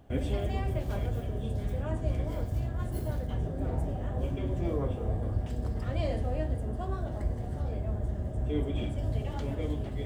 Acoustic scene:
crowded indoor